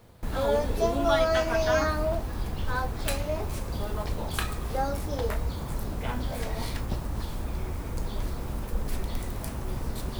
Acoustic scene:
park